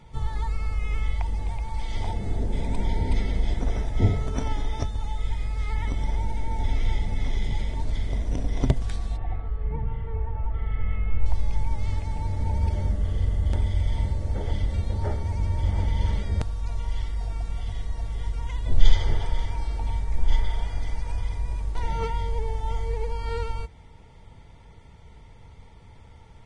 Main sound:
mosquito